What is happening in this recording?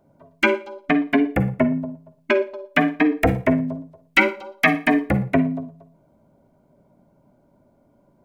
MIDI/OSC lines generated with Pure-Data and then rendered it in Muse-sequencer using Deicsonze and ZynAddSubFX synths.
music, new, electro, ambient, loop